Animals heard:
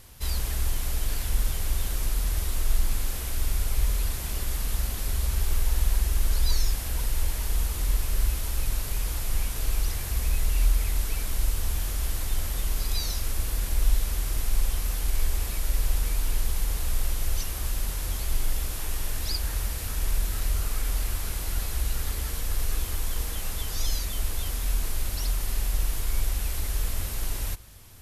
Hawaii Amakihi, House Finch, Red-billed Leiothrix